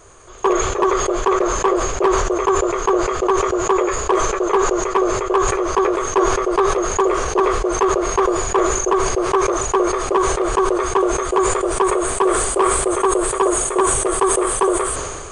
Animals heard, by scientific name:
Boana faber